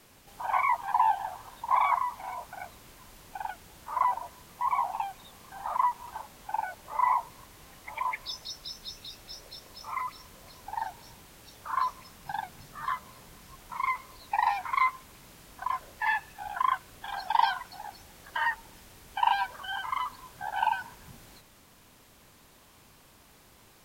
Grullas :: Cranes
El paso de bandadas de grullas en el río Tiétar al comienzo del invierno, cerca de Buenaventura.
The pass of flocks of cranes on the Tietar River early winter, near Buenaventura.
Grabado/recorded 15/12/2014
animales, animals, aves, birds, Buenaventura, common-crane, grulla-comun, naturaleza, nature